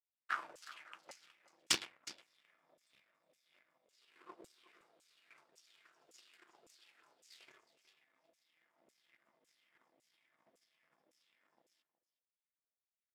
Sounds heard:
footsteps, running water, toilet flushing